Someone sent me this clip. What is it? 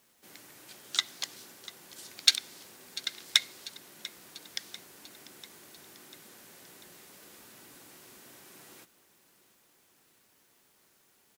Picking Up Flashlight
The sound of someone picking up, and switching on an old metal flashlight.
light, picking, torch